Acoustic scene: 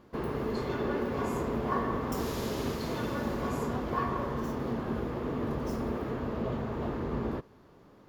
subway